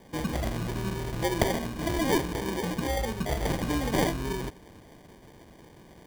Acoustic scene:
restaurant